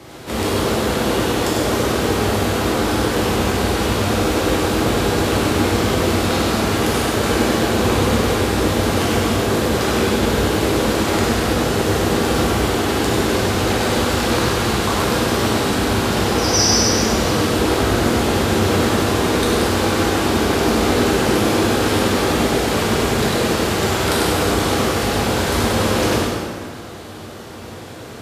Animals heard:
American Redstart